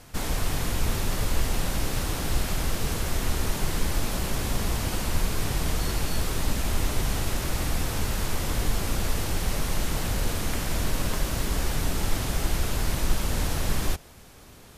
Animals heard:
Black-throated Green Warbler